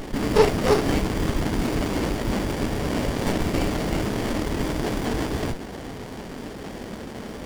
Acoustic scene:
park